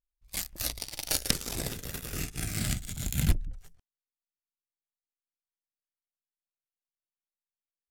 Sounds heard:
tearing